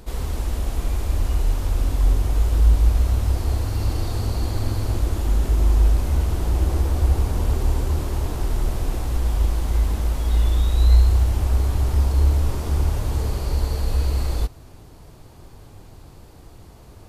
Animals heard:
Black-throated Blue Warbler, Eastern Wood pewee, Ovenbird, Pine Warbler, Red-breasted Nuthatch